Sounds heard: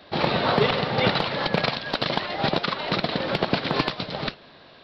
livestock and farm animals and working animals, animal